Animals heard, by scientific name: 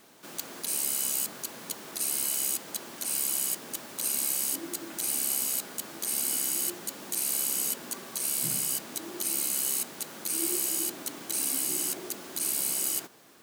Conocephalus brevipennis